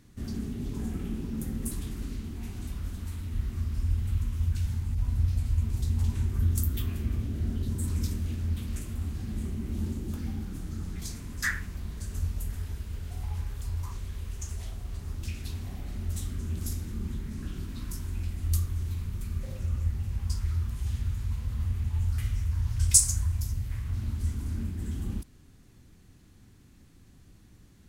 This is a mix of audio I put together to create some cave ambiance. It features a low rumble and wind along with the echos of running and dripping water.